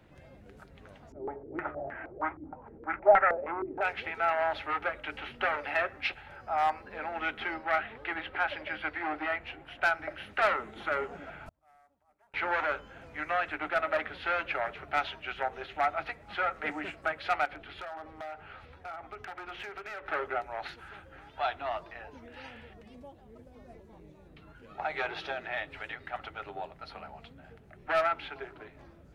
Airshow Snippet 1
Recorded with Sony MZ-R37 minidisc recorder and Sony ECM-MS907 about 12 years ago at Middle Wallop Airshow. The airshow is quite a small event, but the organisers managed to persuade a passenger jet to do a couple of low passes. The two old duffers doing the commentary are pretty funny...